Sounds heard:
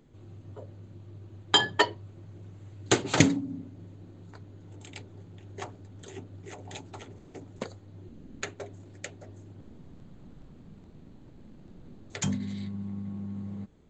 cutlery dishes, microwave